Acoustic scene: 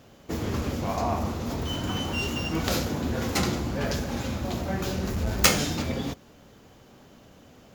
subway station